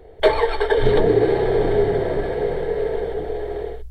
Percussion kit and loops made with various baby toys recorded with 3 different condenser microphones and edited in Wavosaur.
electronic, fx, kit, percussion, toy